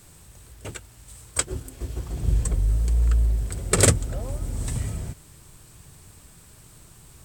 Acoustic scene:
car